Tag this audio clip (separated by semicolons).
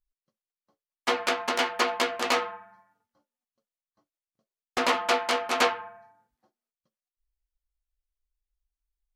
Foundation; Doll; Indian; Tabla; Drums; Kalsi; Percussion; Bhangra; Drumming; Dohl